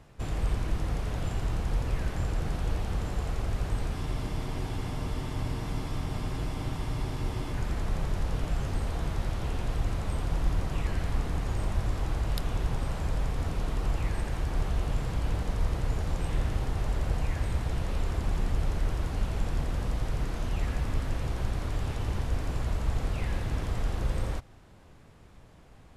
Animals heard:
unidentified bird